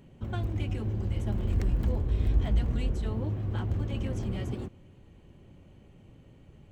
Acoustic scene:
car